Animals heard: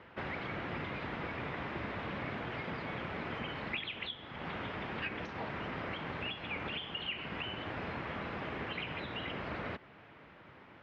Common Bulbul